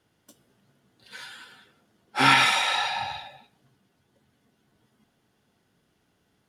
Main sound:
sigh